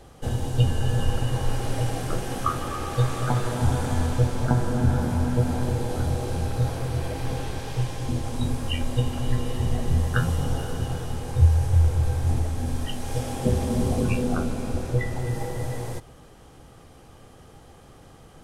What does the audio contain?
Water synthetic glacial cave
Standing inside of a cave made completely of ice, the cold drips glisten as they hit the glacial stalagmites.
Synthesized in Max/msp and mastered in Logic 7 pro
cave, competition, glacial, processed, synthesized, synthetic, water